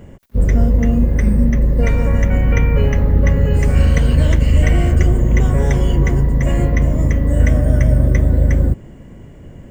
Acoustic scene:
car